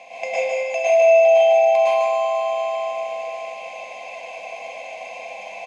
Tannoy chime 05
An imitation of a chime you might hear before an announcement is made.